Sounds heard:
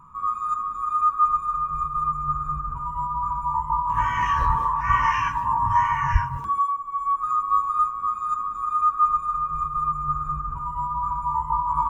crow, bird, wild animals, animal